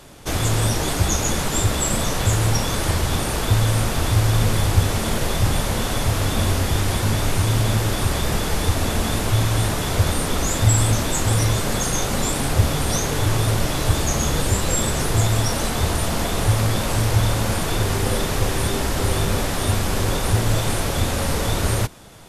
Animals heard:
Chestnut-capped Brushfinch